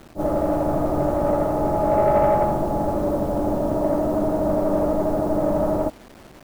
INT TECHNICAL ROOM MECHANICAL SPIN
Recorded at -2 floor of hospital. Room with big building warming mashines.
int, mashines, mechanical, room, spin, technical